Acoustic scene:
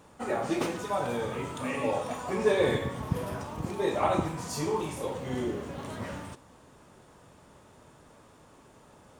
crowded indoor